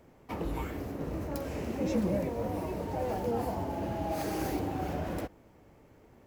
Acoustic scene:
subway